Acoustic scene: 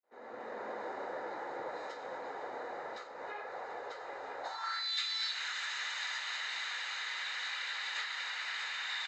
bus